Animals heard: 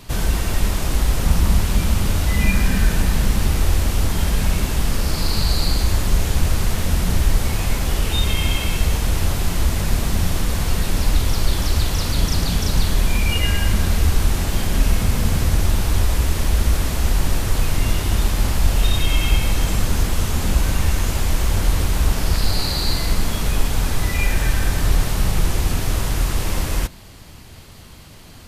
Ovenbird, Pine Warbler, Wood Thrush